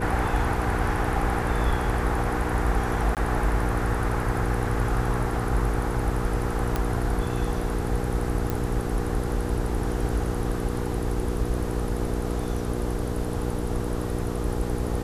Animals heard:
Blue Jay